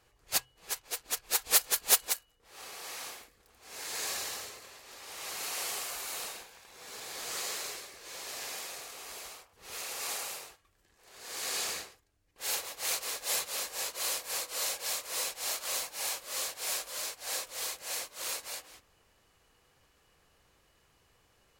Captured using a Røde NT2000 set to its omni configuration and a Zoom H6 recorder.
Cutting and some denoising in iZotope RX7.
Recorded as part of my "One sound per day 2018"-project.
Would love to hear what you're using it for.